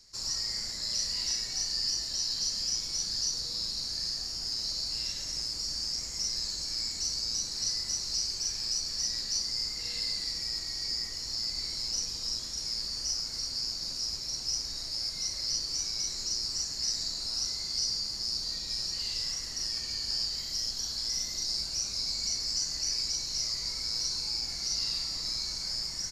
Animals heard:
Black-faced Antthrush, Cobalt-winged Parakeet, Dusky-throated Antshrike, Hauxwell's Thrush, Mealy Parrot, Thrush-like Wren